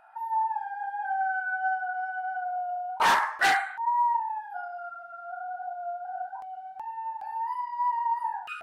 We had only one dog at the time of this recording, she had a type of separation anxiety. This was done in order to be aware of the noise pollution we expose our neighbors to :)